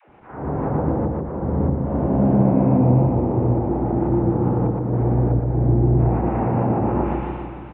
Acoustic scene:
street